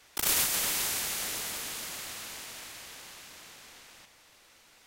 Artifact impulse responses created with Voxengo Impulse Modeler. Its shaped like a diamond that thinks its a rectangle.
convolution, impulse, ir, response, reverb